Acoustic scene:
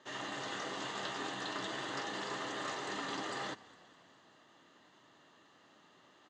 kitchen